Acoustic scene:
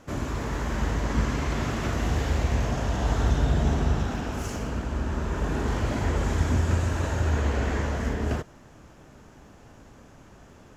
street